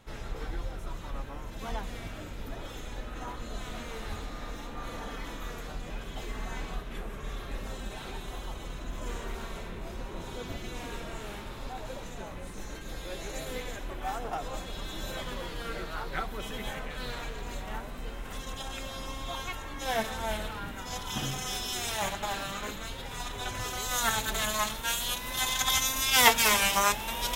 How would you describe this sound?
Soundwalk - Nyhavn, Copenhagen (Denmark)
Binaural Soundwalk in Nyhavn, Copenhagen.
I've recorded some video as well.
Copenhagen, Denmark, Nyhavn, Soundwalk